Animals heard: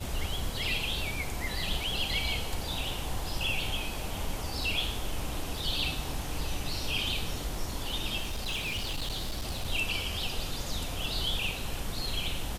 Chestnut-sided Warbler, Indigo Bunting, Red-eyed Vireo, Rose-breasted Grosbeak